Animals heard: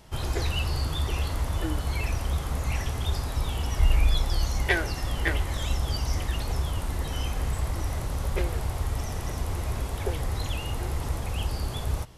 Gray Catbird